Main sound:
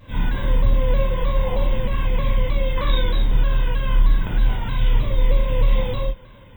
mosquito